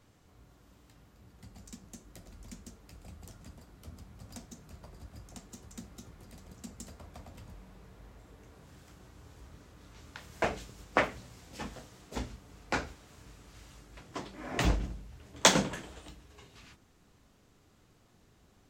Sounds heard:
footsteps, keyboard typing, window open close